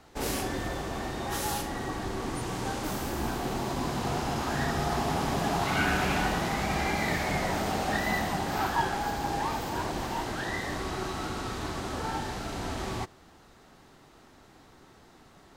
Ambiance in the streets of Copenhagen, near the Tivoli Park. You can hear people screaming at the attractions
ambiance, city, field-recording, streetnoise, summer